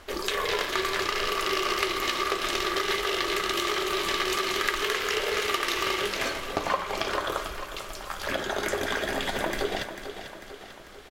Join me in the kitchen for a few minutes as I boil up some water, run water in the sink and fry up some sausages which end up exhausting my patience. Mono.
minidisc, boiling, sausages, skillet, water, mz-r50, cooking, recording, kitchen, home